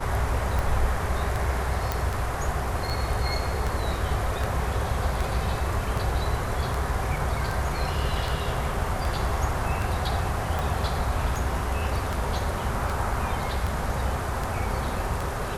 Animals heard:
Blue Jay, Red-winged Blackbird